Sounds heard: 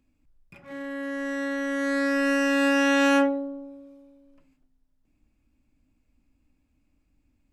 bowed string instrument, musical instrument, music